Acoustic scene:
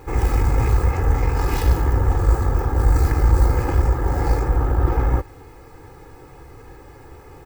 park